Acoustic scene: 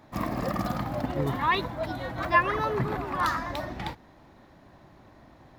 park